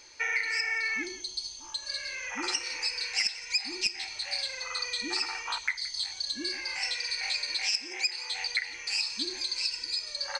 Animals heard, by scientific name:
Boana raniceps, Dendropsophus minutus, Dendropsophus nanus, Leptodactylus labyrinthicus, Phyllomedusa sauvagii, Physalaemus albonotatus, Pithecopus azureus, Scinax fuscovarius